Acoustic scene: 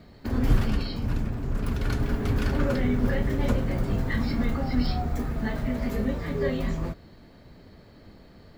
bus